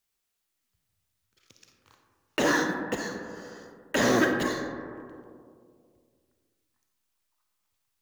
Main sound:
cough